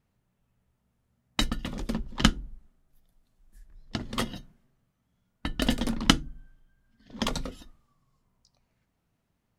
Coffee pot in and out of maker, several samples
brewing, coffee, pot